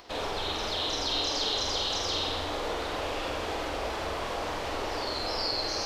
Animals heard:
Black-throated Blue Warbler, Ovenbird